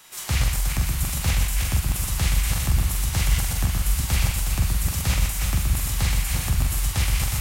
clubgroove 1 - 4 bars
The sound are being made with VST Morphine,Synplant,Massive and toxic biohazzard.